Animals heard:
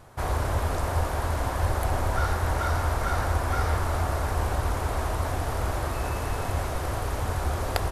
American Crow